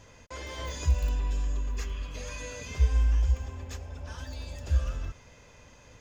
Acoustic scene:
car